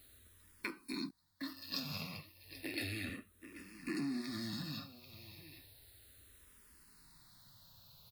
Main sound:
throat clearing